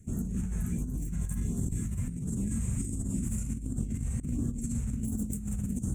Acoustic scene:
street